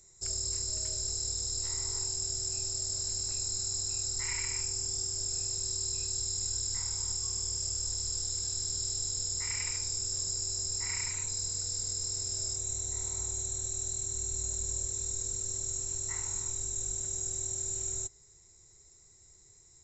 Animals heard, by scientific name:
Boana albopunctata